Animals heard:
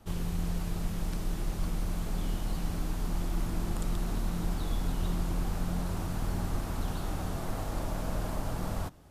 Blue-headed Vireo